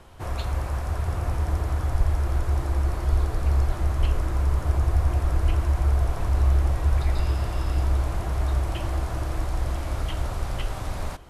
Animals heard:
Red-winged Blackbird